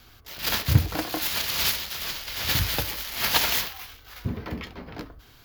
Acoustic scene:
kitchen